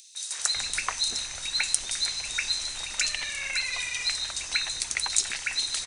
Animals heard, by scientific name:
Leptodactylus podicipinus, Physalaemus albonotatus